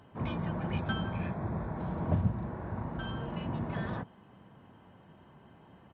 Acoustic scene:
car